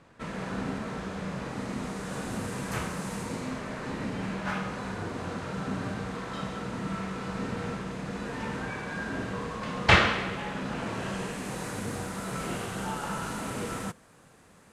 Bathroom gym
Sound of a bathroom into the gym
bathroom, flush, gym, toilet, water